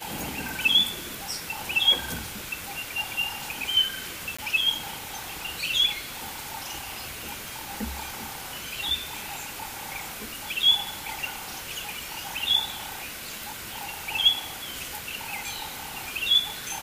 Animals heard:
Ring-necked Dove